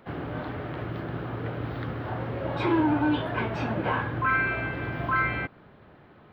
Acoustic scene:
subway